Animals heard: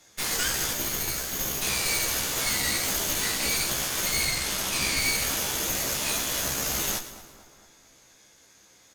Amazonian Barred-Woodcreeper, Amazonian Motmot, Dull-capped Attila, White-necked Thrush